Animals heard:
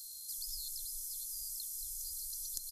Eurasian Skylark